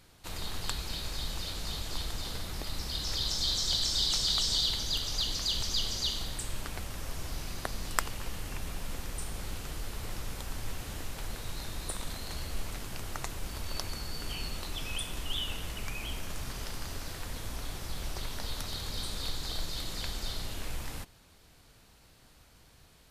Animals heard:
Black-throated Blue Warbler, Black-throated Green Warbler, Ovenbird, Scarlet Tanager